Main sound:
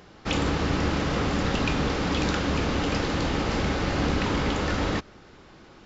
pump